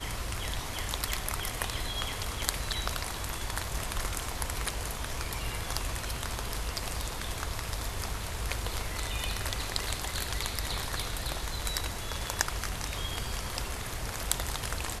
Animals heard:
Black-capped Chickadee, Northern Cardinal, Wood Thrush